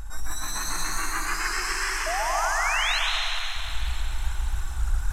Custom Lex Matrix FX - Nova Sound
Kick, Custom, Rhythm, NovaSound, House, Lex, XBass, Loop, Dru, Propellerheads, Kit, FX